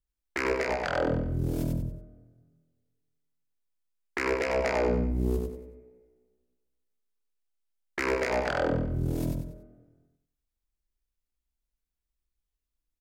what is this
07 bassloop electronic
Electronic bass loop extracted from an Ableton project that I chose to discontinue. I used RobPapen Blue to create the sound and some effects like saturation for processing. Lowcut below 35Hz.